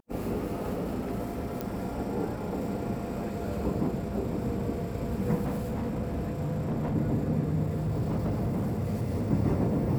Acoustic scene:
subway